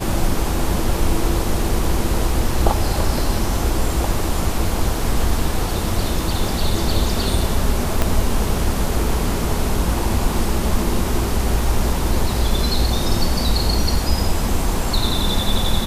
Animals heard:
Black-throated Blue Warbler, Ovenbird, Winter Wren